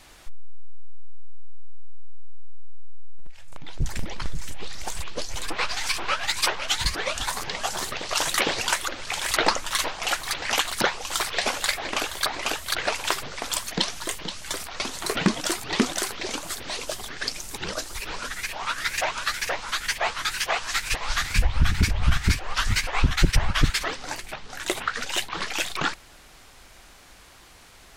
Drink Shuffle
This is a digital field recording of my bulldogge drinking and it was editing with GRM tools, creating a Warp effect. I'd like to hear it.
drink, bulldog, dog, GRM-tools, bulldogge